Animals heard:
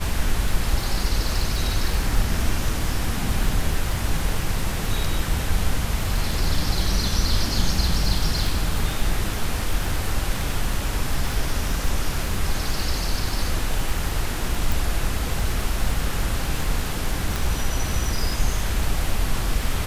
Black-throated Green Warbler, Ovenbird, Swamp Sparrow